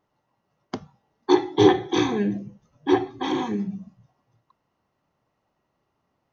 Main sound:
throat clearing